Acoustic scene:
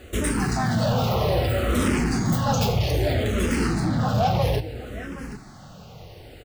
restaurant